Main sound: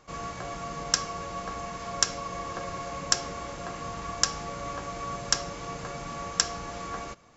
valve